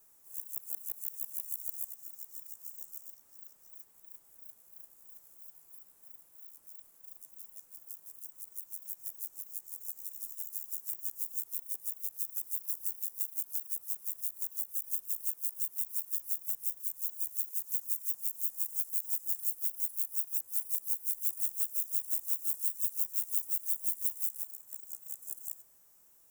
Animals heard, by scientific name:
Chorthippus vagans